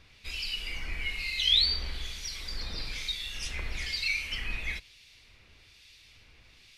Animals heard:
Apapane, Iiwi, Red-billed Leiothrix